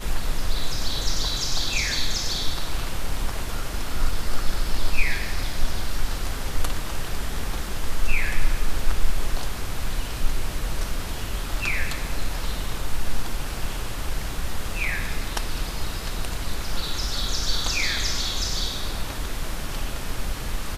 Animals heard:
Ovenbird, Pine Warbler, Veery